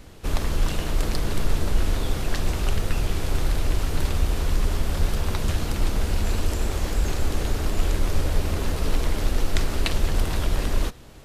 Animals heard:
Black-and-white Warbler, Red-eyed Vireo